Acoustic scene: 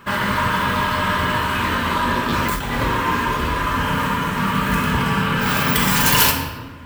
restroom